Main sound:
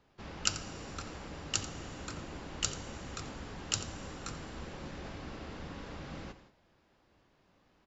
valve